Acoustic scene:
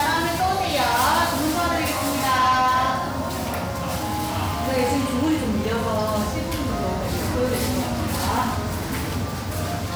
cafe